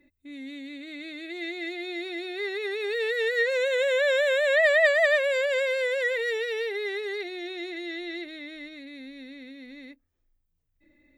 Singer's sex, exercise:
female, scales